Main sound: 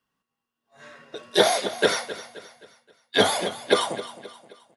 cough